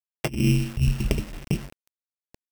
Balloon Weird Noise
Weird Balloon noise - Zoom H2
balloon, pitch-up